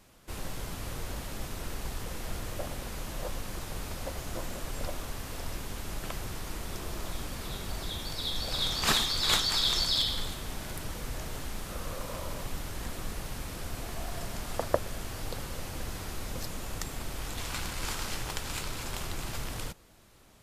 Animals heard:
Ovenbird